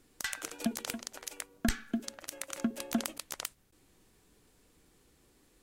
soundscape HD Tom&Jacob
Tom & Jacob made this Soundscape using their own mySounds and the mySound from David & Judith in Barcelona and Segyid in Belgium.
cityrings, humphry-davy, Jacob, soundscape, Tom, UK